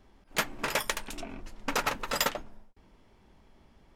Tools Clank 03
wrench, field-recording, clank, tools